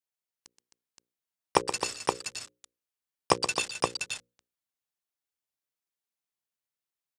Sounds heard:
shatter, glass